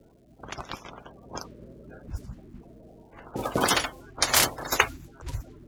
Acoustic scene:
kitchen